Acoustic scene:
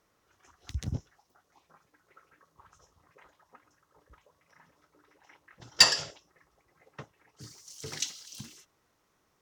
kitchen